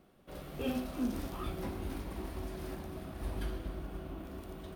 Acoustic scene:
elevator